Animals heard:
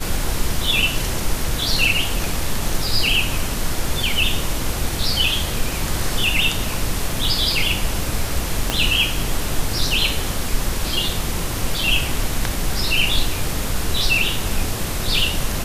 Red-eyed Vireo